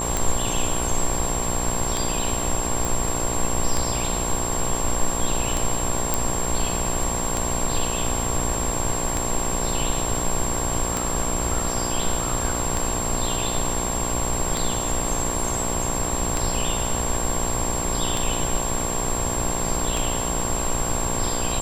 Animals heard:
Blackburnian Warbler, Red-eyed Vireo